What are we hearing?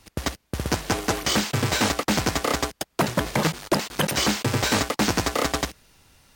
Orion Beat 3
LSDJ At its best (well... ) I just bought the thing. Lay off these rythms Kids....
table, today, my, me, kitchen, lsdj, c64, glitch, chiptunes, drums, sounds, melody, big, little, nanoloop